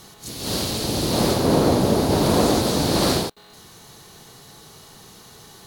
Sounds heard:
hiss, water